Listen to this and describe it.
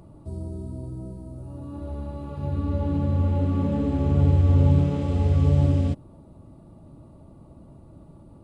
relaxation music #46
Relaxation Music for multiple purposes created by using a synthesizer and recorded with Magix studio. Edited with Magix studio and audacity.
waves, meditative, meditation, relaxing, relaxation